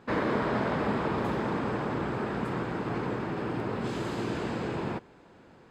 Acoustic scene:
street